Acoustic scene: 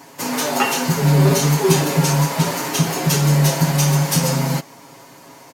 cafe